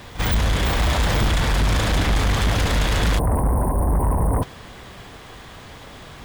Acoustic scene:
street